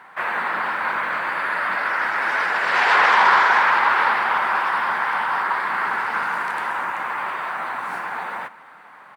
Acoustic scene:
street